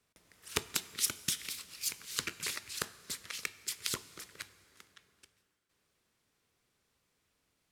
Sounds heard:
domestic sounds and home sounds